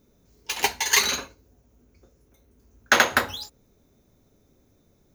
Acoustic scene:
kitchen